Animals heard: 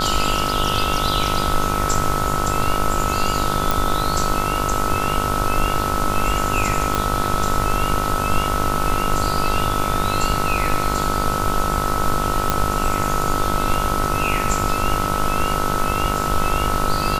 Black-capped Chickadee, Eastern Wood pewee, Ovenbird, Red-breasted Nuthatch, Scarlet Tanager, Veery